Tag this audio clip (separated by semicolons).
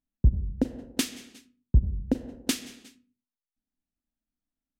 space; reverb; sound; Analog; soft; 3d; loop; dub; vintage; 60-bpm; deep; ambiental